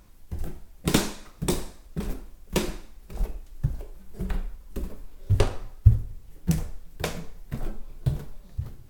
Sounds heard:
walk and footsteps